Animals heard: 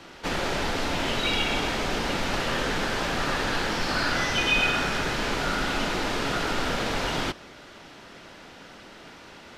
American Crow, Black-throated Blue Warbler, Wood Thrush